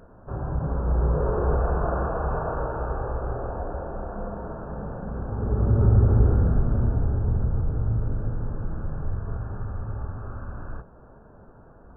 soundscape made from slowed down audio. perfect as sound bed for spooky scenes. extra eq might be recommendable because right now it has quite some low end.
creepy, haunted-house, horror, ghost, halloween, soundscape, spooky, scary